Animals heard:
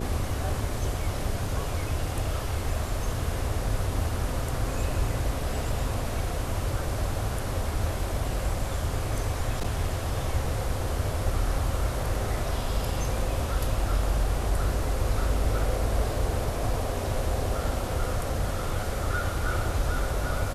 American Crow